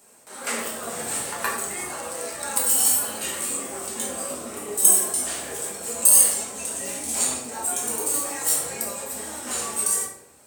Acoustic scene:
restaurant